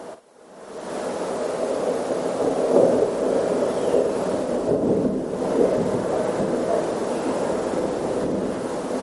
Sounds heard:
thunder, thunderstorm